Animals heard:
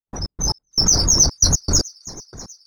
Golden-faced Tyrannulet, Slate-throated Redstart